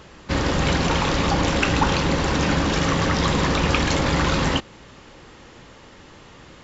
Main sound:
pump